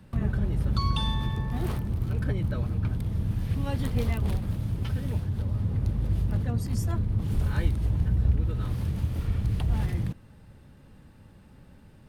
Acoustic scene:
car